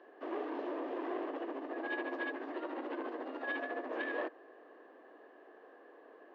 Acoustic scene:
subway